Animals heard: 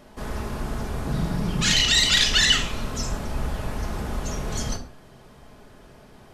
Crimson-fronted Parakeet, Rufous-capped Warbler